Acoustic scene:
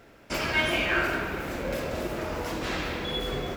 subway station